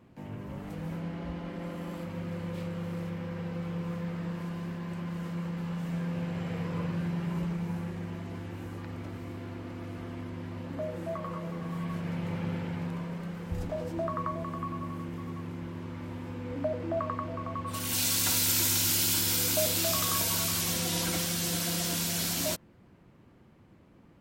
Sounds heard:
microwave, phone ringing, running water